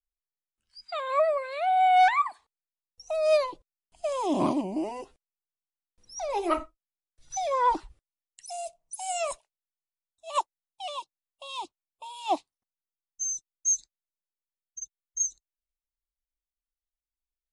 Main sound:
dog bark